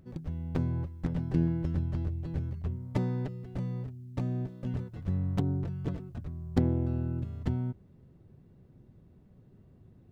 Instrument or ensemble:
acoustic guitar